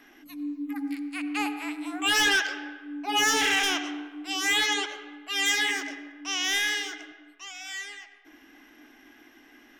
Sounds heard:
crying and sobbing, human voice